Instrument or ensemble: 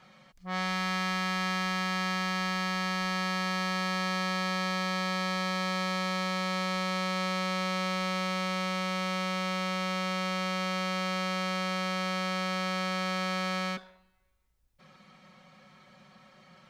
accordion